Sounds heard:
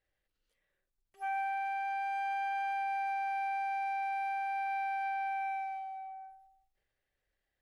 wind instrument and woodwind instrument, musical instrument, music